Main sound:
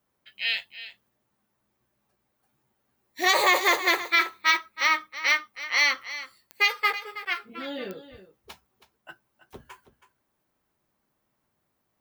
laughter